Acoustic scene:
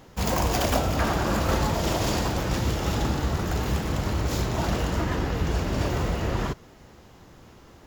residential area